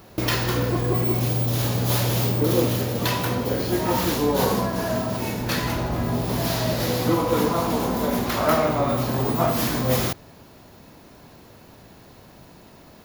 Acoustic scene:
cafe